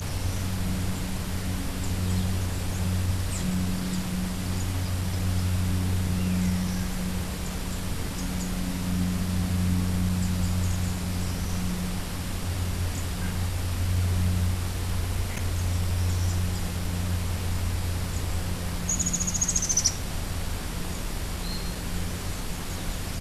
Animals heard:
Rufous-tailed Hummingbird